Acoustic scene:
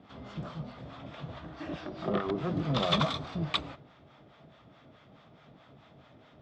restaurant